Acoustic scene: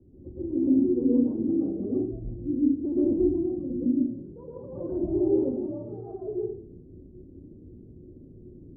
crowded indoor